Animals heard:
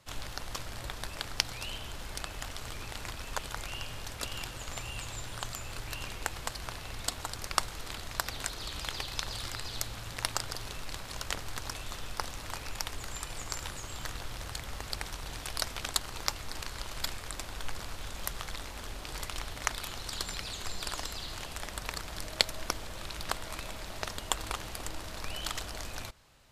American Robin, Blackburnian Warbler, Great Crested Flycatcher, Ovenbird